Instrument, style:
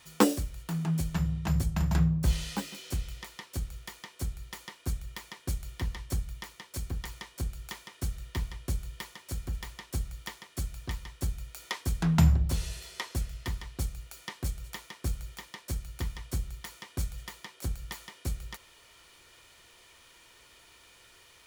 drum kit, afrobeat